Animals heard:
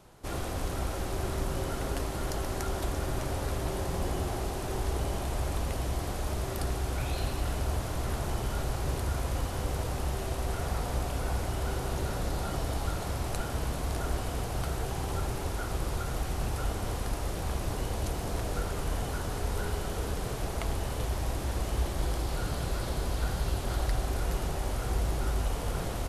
American Crow